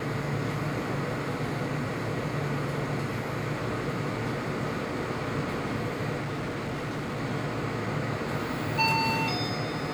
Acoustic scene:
elevator